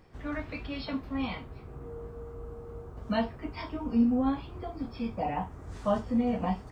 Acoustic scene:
bus